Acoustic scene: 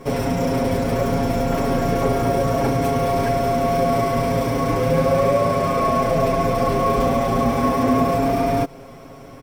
subway